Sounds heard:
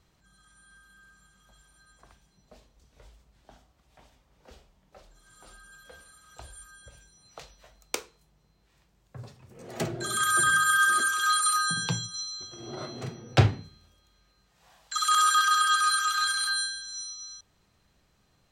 footsteps, light switch, phone ringing, wardrobe drawer open close